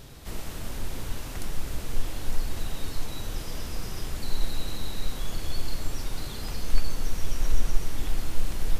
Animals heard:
Winter Wren